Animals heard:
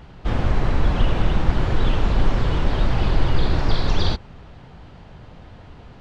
Blackburnian Warbler, Ovenbird, Red-eyed Vireo